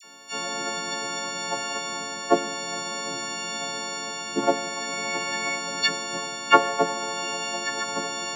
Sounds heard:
fireworks, explosion